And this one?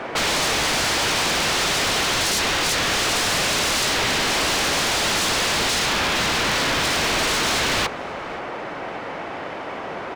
Atmosphere - Shore (Loop)
I´ve made this atmo with padshop pro. This is no field recording ;) If you wanna use it for your work just notice me in the credits.
Check out my other stuff, maybe you find something you like.
For individual sounddesign or foley for movies or games just hit me up.